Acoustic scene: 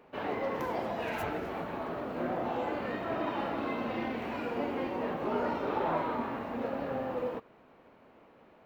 crowded indoor